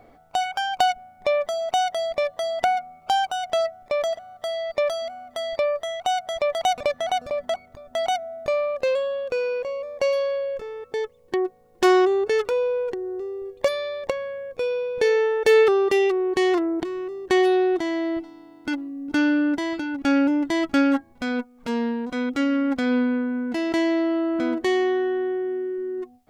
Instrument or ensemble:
acoustic guitar